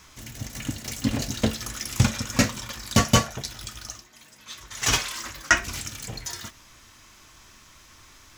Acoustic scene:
kitchen